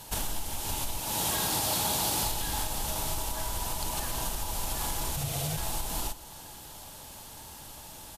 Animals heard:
American Crow